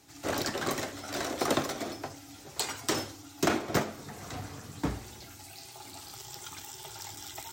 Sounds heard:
cutlery dishes, running water, wardrobe drawer open close